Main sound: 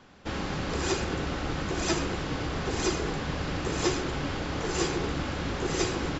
slide rail